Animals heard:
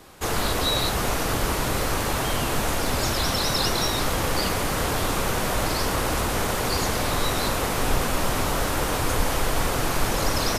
Dusky Flycatcher, MacGillivray's Warbler, Mountain Chickadee